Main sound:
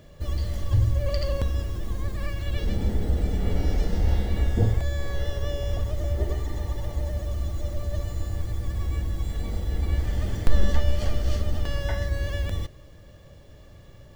mosquito